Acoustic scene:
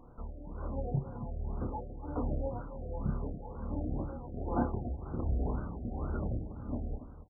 bus